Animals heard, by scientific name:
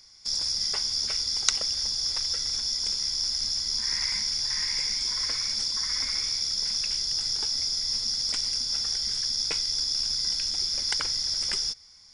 Boana albopunctata